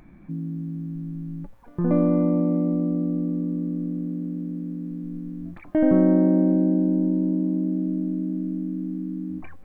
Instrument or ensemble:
electric guitar